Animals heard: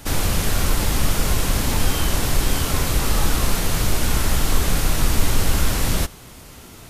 American Herring Gull